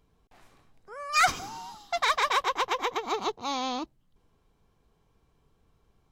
Witch laugh
Witch's laugh recorded on IPhone on January 2020. Just my voice being witchy.
creepy, evil, laugh, Witch